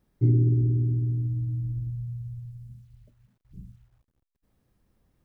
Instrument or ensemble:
kalimba